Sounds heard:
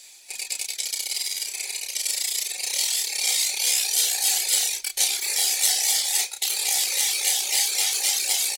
ratchet and pawl, mechanisms